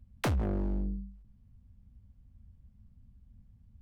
I'm not the best at hardcore kick drums mainly looking for feed back, i shall uploads ones i'm happy with
This one is a bit more hardstyle i guess not a massive fan of the genre so you'll probably make better use than me
Recipe
Rob Papen Raw Kick
bass, bassdrum, distorted, distortion, gabber, hard, hardcore, hardstyle, kick, kickdrum